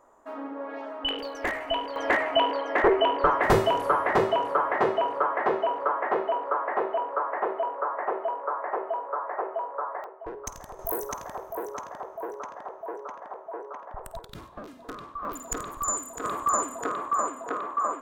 Session Two
Psychedelic (EXPERT MODE)
effect, samples, sound